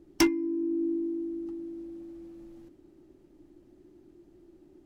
Kalimba note4
A single note from a thumb piano with a large wooden resonator.
kalimba, metallic, thumb-piano